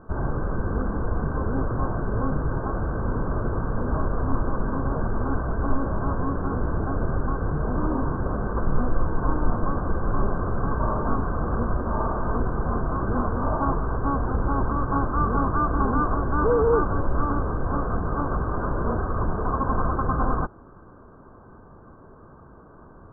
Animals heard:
Egyptian Goose, Hadada Ibis